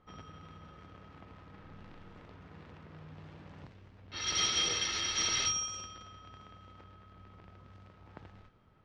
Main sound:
doorbell